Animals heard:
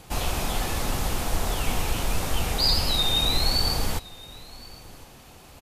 Eastern Wood pewee